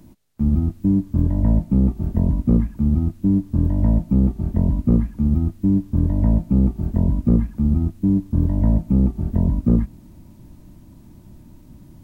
funk bass edit
Bass playing through a zoom bass effects system which was then taken
straight into my 4-track tape machine. A funky bassline, intended to be
like an old seventies disco line.
bass, effects, funk, line, processed